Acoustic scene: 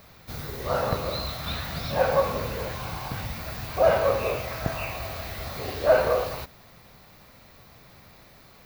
park